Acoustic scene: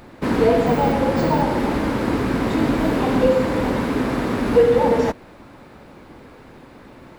subway station